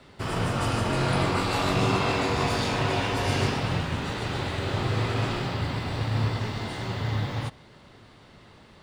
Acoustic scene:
residential area